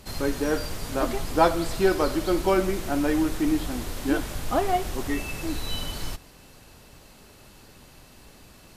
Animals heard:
Common Yellowthroat, Hermit Thrush